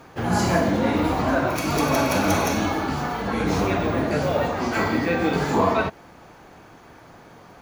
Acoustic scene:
crowded indoor